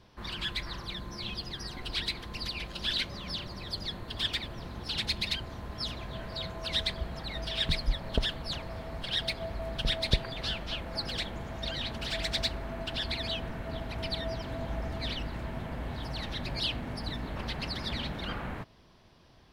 Birds in a park
birdsong, forest, ambience, park, spring, ambient, birds, nature, outside, field-recording, bird